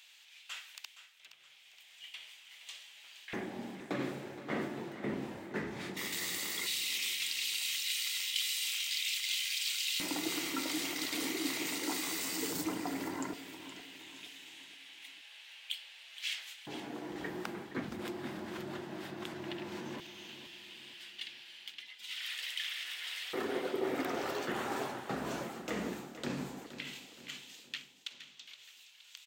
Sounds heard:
door open close, footsteps, running water, toilet flushing